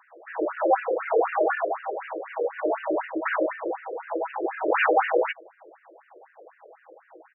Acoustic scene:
cafe